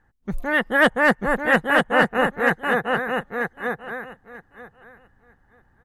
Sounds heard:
laughter, human voice